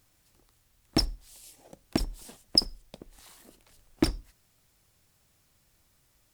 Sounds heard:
squeak